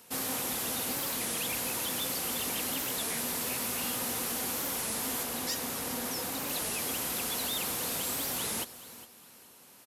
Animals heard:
Hawaii Amakihi, House Finch